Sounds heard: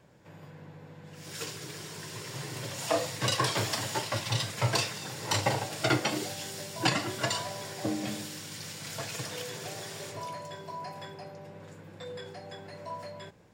cutlery dishes, microwave, phone ringing, running water